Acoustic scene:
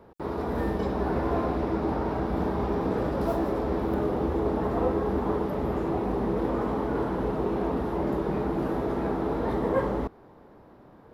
crowded indoor